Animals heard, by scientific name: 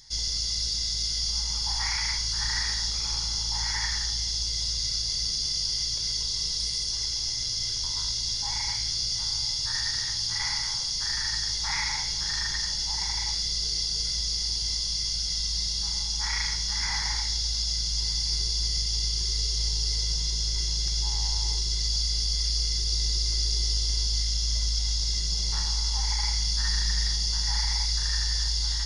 Boana albopunctata